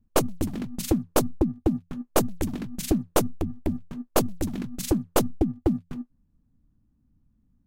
Aerobic Loop -02
A four bar four on the floor electronic drumloop at 120 BPM created with the Aerobic ensemble within Reaktor 5 from Native Instruments. Very danceable, very electro, a bit more lofi than 'aerobic loop -01'. Normalised and mastered using several plugins within Cubase SX.